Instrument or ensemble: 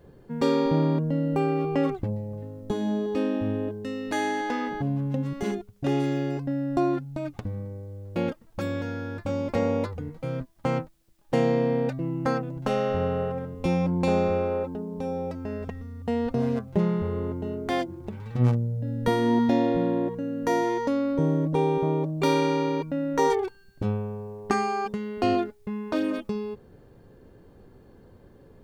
acoustic guitar